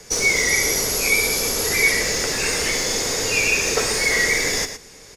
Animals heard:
Cinnamon-throated Woodcreeper, White-necked Thrush